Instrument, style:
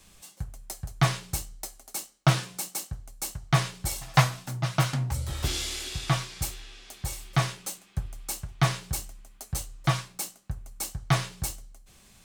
drum kit, rock